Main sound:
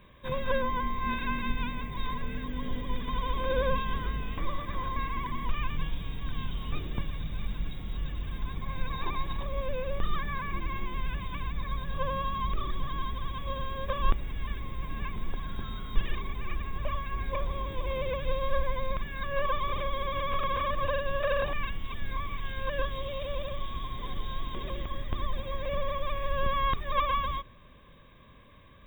mosquito